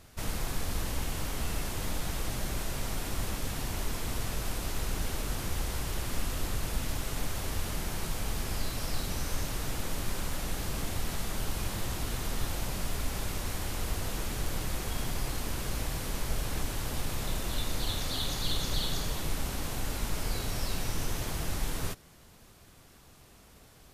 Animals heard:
Black-throated Blue Warbler, Hermit Thrush, Ovenbird